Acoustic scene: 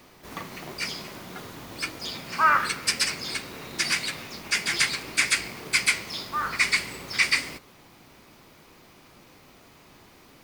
park